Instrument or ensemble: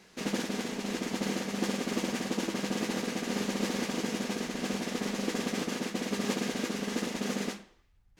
snare drum